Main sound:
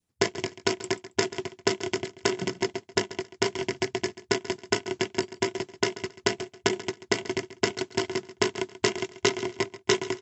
drip